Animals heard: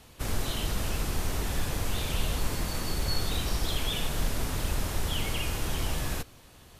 Black-throated Green Warbler, Red-eyed Vireo